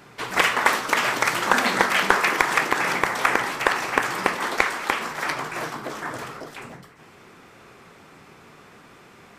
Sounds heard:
applause, crowd, human group actions